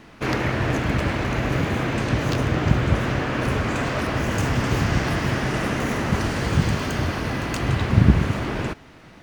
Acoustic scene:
street